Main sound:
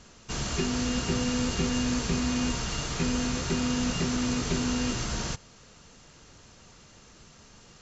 slide rail